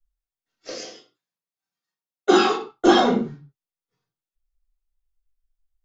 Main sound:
cough